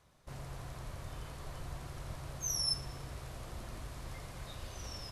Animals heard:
Red-winged Blackbird